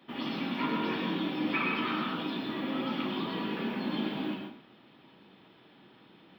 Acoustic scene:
park